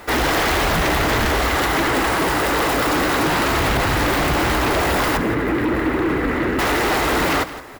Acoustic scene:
park